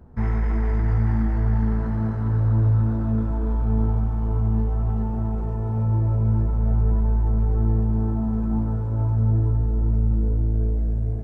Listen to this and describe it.
relaxation music #18
Relaxation Music for multiple purposes created by using a synthesizer and recorded with Magix studio.
harp, relaxing, relaxation, meditative, simple, meditation